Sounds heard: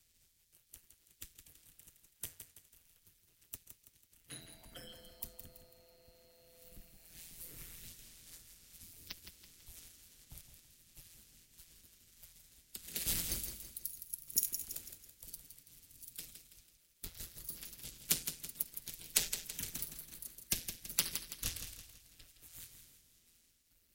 bell ringing, door open close, footsteps, keyboard typing, keychain